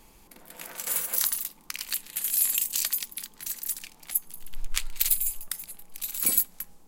Handling Keychain on Kitchen Counter
Taken at about 8am on a Friday in my home kitchen in Los Angeles, CA. I used a Tascam DR-07MK2 recorder. I simply picked up my keys from the counter and put them back down.
domestic-sounds, home, keychain, keys, kitchen, los-angeles